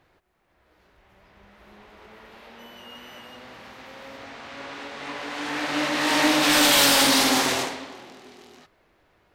zolder mercedes W125 3
Pass by of the Mercedes W125 car on the Belgian Zolder Circuit during the Historic Grand Prix
1937, belgium, engine, mercedes, race, vintage, w125